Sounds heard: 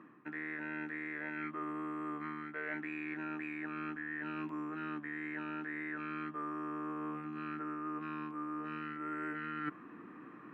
singing, human voice